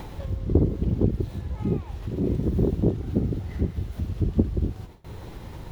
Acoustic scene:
residential area